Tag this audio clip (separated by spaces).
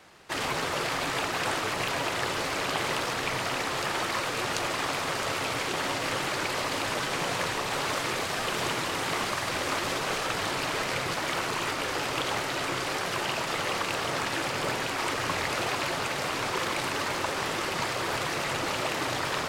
loop ambient trickle stream field-recording relaxation dribble relaxing water river noise flow